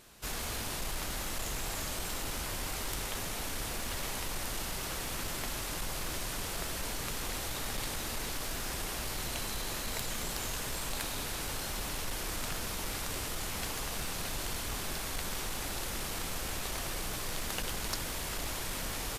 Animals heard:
Black-and-white Warbler, Winter Wren